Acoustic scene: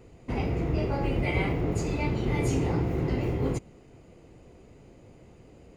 subway